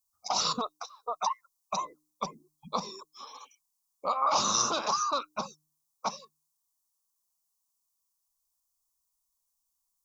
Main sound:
cough